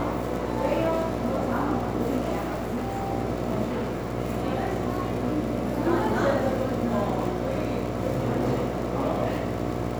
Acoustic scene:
crowded indoor